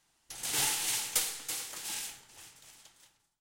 A grocery store shopping cart crashing into another outside. Less background noise. Marantz PMD671, Rode NT4, 2005.
shoppingcart, shopping